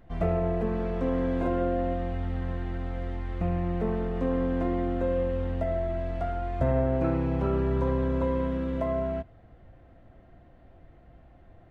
Genre: Piano, Emotional
This one is unfinished, and this supposed to be on full orchestra, well I have a feeling to get this rejected so not gonna finish this one.